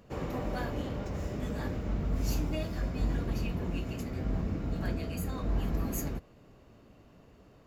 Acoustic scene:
subway